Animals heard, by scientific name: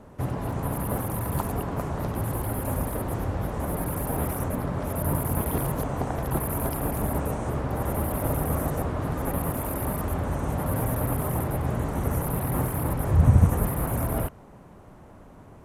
Myopsalta mackinlayi